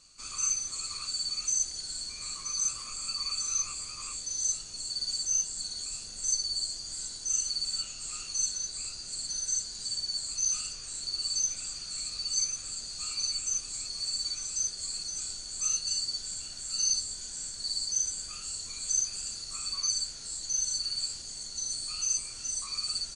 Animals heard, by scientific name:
Boana albomarginata